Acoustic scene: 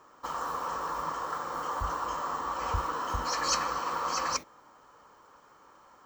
park